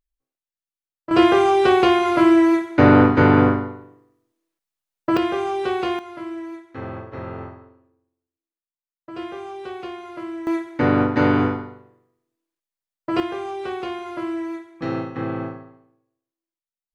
A little detective loop I created with mixcraft.
clues, detective, searching, sneak, sneaky